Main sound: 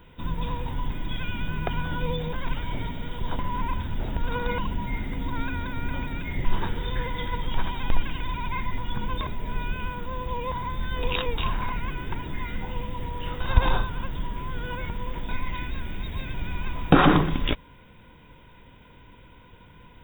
mosquito